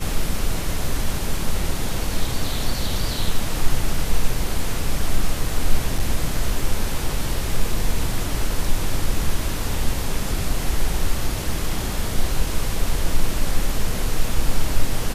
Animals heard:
Ovenbird